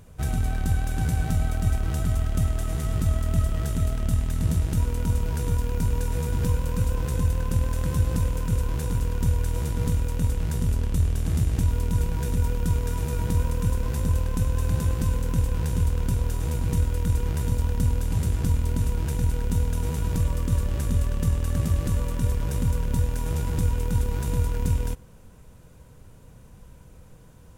Fighting music I made a while ago for a game. Created with a synthesizer, Recorded with MagiX studio. edited with MagiX studio and audacity.